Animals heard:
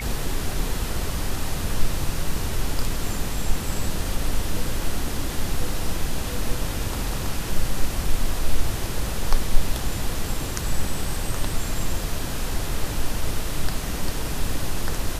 Golden-crowned Kinglet